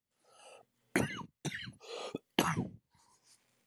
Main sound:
cough